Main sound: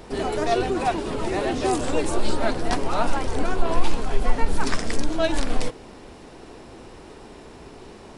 speech